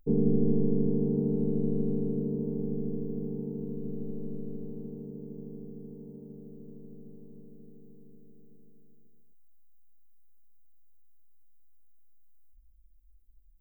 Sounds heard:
piano, keyboard (musical), musical instrument, music